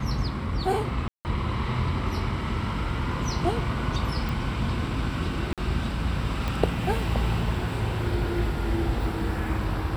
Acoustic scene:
residential area